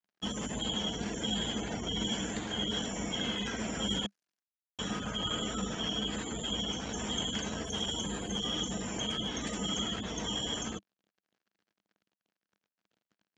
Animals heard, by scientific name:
Physalaemus albonotatus